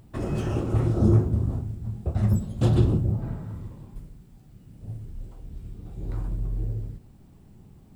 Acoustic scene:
elevator